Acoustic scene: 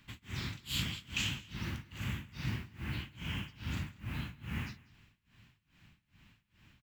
residential area